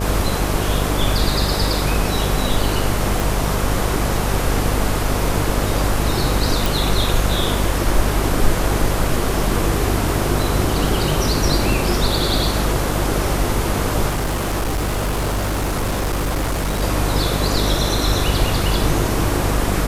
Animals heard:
Fox Sparrow